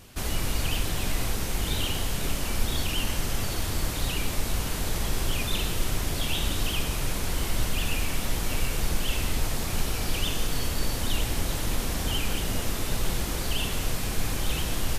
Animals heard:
Black-throated Green Warbler, Red-eyed Vireo